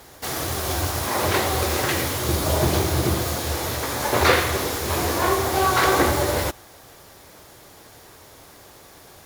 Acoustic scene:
restroom